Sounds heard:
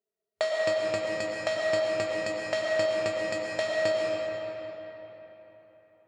keyboard (musical), musical instrument, music